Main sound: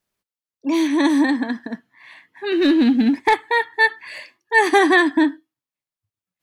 laughter